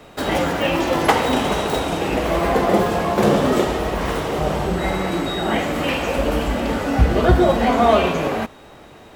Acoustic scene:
subway station